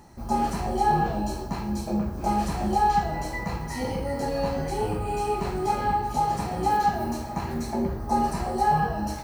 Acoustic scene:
cafe